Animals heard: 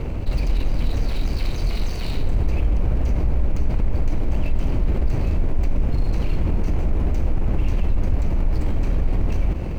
Black-capped Chickadee, Black-throated Green Warbler, Ovenbird, Red-eyed Vireo